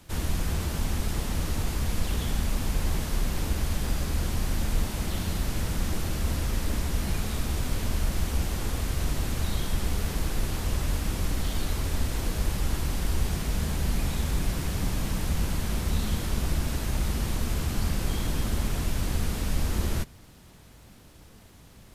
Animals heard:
Blue-headed Vireo